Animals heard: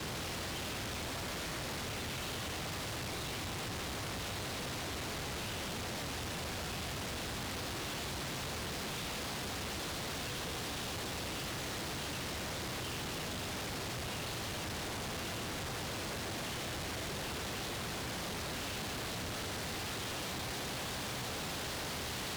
Red-eyed Vireo